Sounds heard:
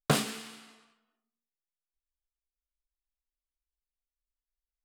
snare drum, drum, percussion, musical instrument, music